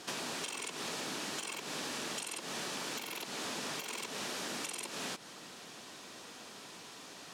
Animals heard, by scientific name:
Pachytrachis gracilis